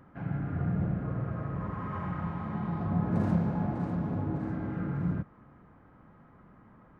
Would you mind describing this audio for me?
Little dark house soundscape
Sheet music based on spooky and dark tones. From these came the ambient sound installation vision.
Music Sheet AI generated: Payne, Christine. "MuseNet." OpenAI, 25 Apr.
and
I rewrote it
SFX conversion Edited: Adobe + FXs + Mastered
Music
Ambiance, Movie, Amb, Ghost, Strange, Night, Sound-Design, Thriller, Sci-f, Wind, Electronic, Sample, Sci-Fi, Drone, Spooky, Atmosphere, Environment, Fantasy, Eerie, Film, Sound, Horror, Dark, Creepy, Cinematic, Scary, Ambience, Ambient